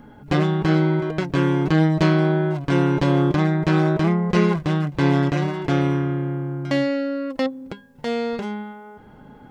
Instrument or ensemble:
acoustic guitar